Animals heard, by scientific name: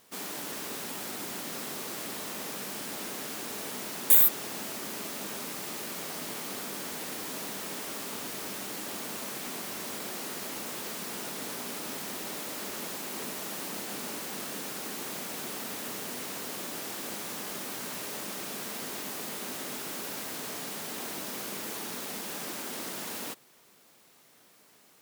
Isophya modestior